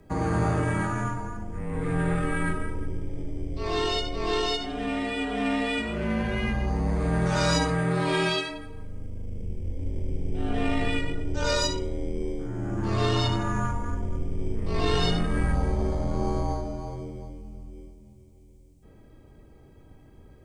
An orchestral violin track. The notes of these short compositions were picked entirely at random, but produce an intelligent and interesting, classical feel.